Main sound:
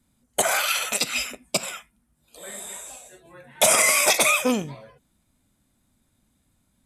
cough